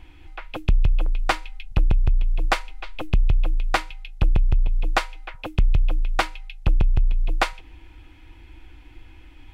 abstract-electrofunkbreakbeats 098bpm-makeyamove
this pack contain some electrofunk breakbeats sequenced with various drum machines, further processing in editor, tempo (labeled with the file-name) range from 70 to 178 bpm, (acidized wave files)
abstract, beat, breakbeats, chill, club, distorsion, dj, dontempo, downbeat, drum, drum-machine, electro, elektro, experiment, filter, funk, hard, heavy, hiphop, loop, percussion, phat, processed, producer, programmed, reverb, rhytyhm, slow, soundesign